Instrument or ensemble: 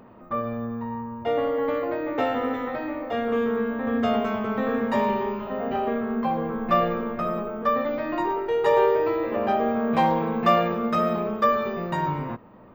solo piano